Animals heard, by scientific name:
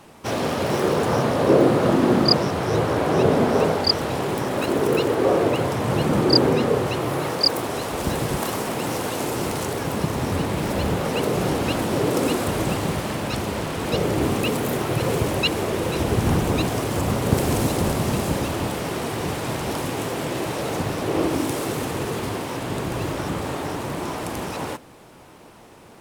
Gryllus bimaculatus